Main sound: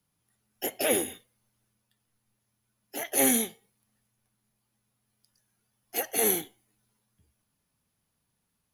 throat clearing